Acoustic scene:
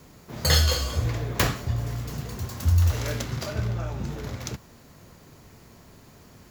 cafe